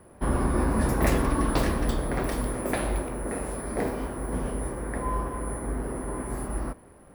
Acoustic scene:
elevator